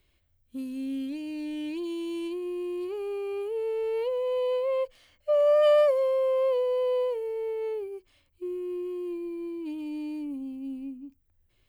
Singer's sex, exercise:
female, scales